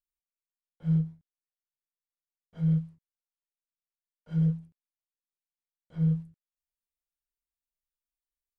Whiskey Jug Whistle
Blowing on a whiskey jug for a whistle. Effects: Noise Reduction. Recorded on Conexant Smart Audio with AT2020 mic, processed on Audacity.
cajun, horn, whistle, whiskey, blow, jug